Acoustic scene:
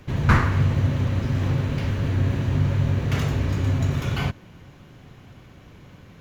restaurant